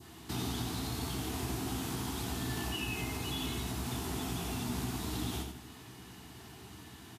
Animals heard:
Eastern Wood pewee, Hermit Thrush, Red-eyed Vireo